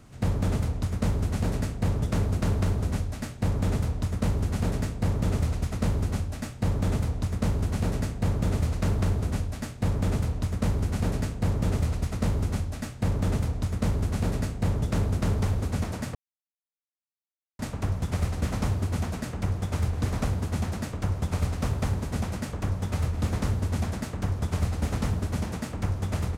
In an totalitarian state you're on the run. People snitch on your position both through security cameras and eye sight. You cannot hide anywhere. You cannot trust anyone. Everyone is your enemy although they have no guns.
This drumloop consists of 4 parts, each part adds a new drumloop to the overall sound. Last half of the part has a military bassdrum added for extra flavour.